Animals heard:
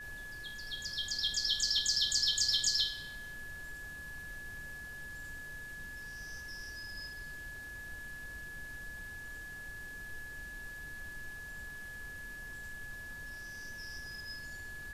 Black-throated Green Warbler, Ovenbird